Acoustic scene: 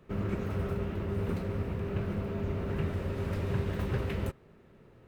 bus